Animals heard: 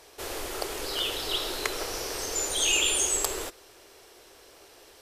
Black-throated Blue Warbler, Blackburnian Warbler, Red-eyed Vireo